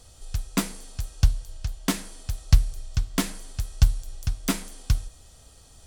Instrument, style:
drum kit, rock